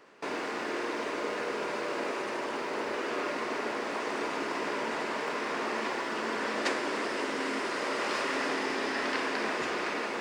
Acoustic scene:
street